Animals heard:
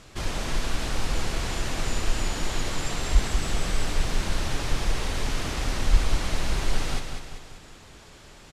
Golden-crowned Kinglet